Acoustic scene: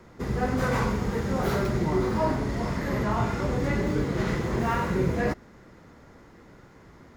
crowded indoor